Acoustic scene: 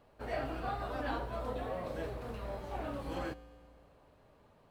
cafe